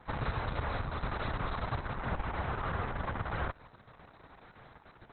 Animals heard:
Northern Cardinal